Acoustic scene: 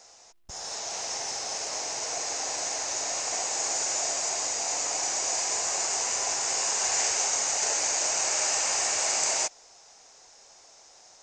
street